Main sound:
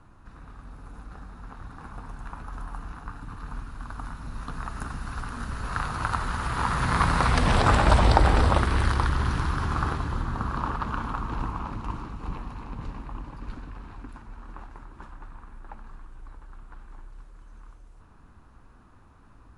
car